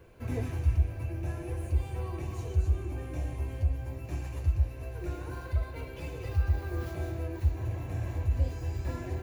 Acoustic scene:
car